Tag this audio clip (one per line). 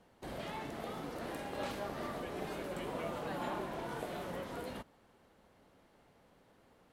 christmas-market
marche-de-noel
Alsace
ambiance
people
talking
street-ambience
languages
field-recording
market
crowd
Christkindelsmarik
Strasbourg
city